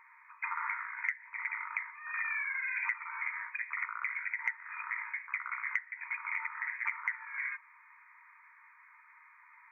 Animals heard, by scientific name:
Dendropsophus minutus, Leptodactylus podicipinus, Phyllomedusa sauvagii, Physalaemus albonotatus, Pithecopus azureus